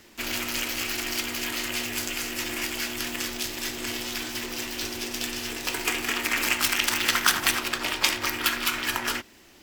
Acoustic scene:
restroom